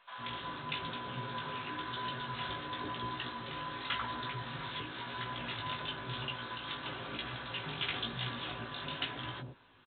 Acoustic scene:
kitchen